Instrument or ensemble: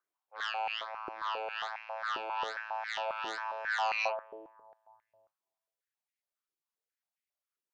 accordion